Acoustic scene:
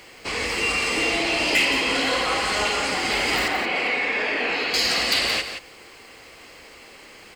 subway station